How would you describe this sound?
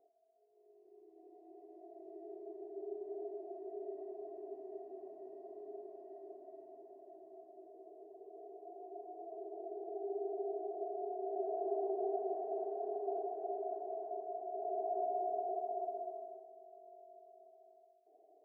LAYERS 004 - 2 Phase Space Explorer is an extensive multisample package containing 73 samples covering C0 till C6. The key name is included in the sample name. The sound of 2 Phase Space Explorer is all in the name: an intergalactic space soundscape. It was created using Kontakt 3 within Cubase and a lot of convolution.